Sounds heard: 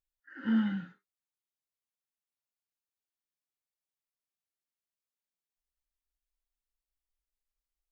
sigh, human voice